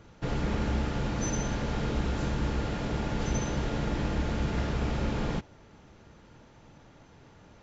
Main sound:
fan